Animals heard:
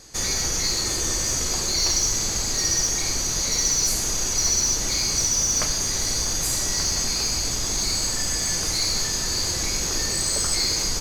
Little Tinamou